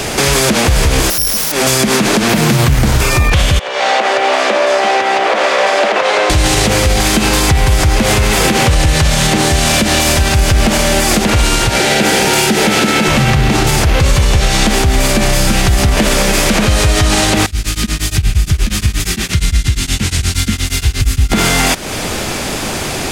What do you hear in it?
cyberpunk metal
Heavy metal inspired music part of a series of concept track series called "bad sector"
synth, dialup, game, sci-fi, modem, intense, metal, futuristic, sitar, heavy, cyberpunk, electronic, digital, noise, music